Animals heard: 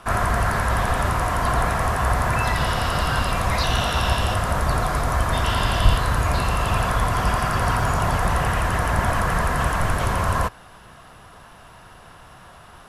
American Robin, Northern Flicker, Red-winged Blackbird